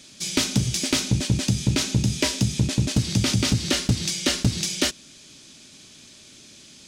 A breakbeat with a ragga drum pattern. 162bpm. programed using Reason 3.0 and Cut using Recycle 2.1.